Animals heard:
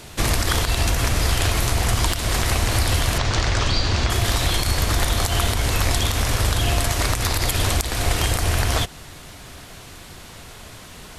Eastern Wood-Pewee, Red-eyed Vireo